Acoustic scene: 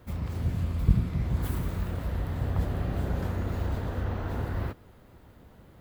street